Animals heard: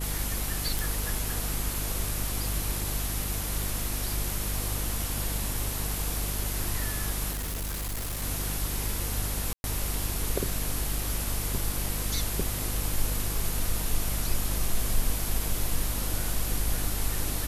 Erckel's Francolin, Hawaii Amakihi